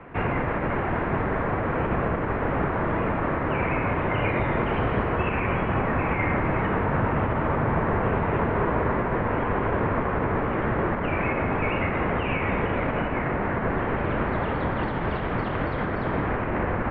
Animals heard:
American Robin, Black-throated Blue Warbler, Ovenbird, Red-eyed Vireo, Veery